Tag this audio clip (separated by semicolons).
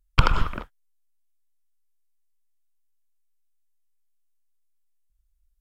bump; click; hit; mic